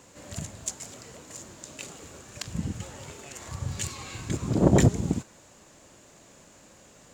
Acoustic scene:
park